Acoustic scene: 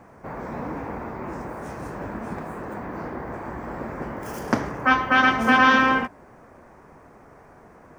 subway station